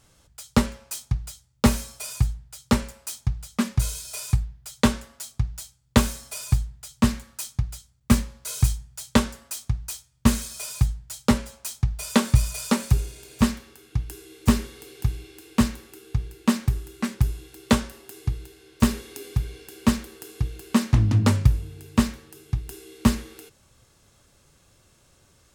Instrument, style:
drum kit, rock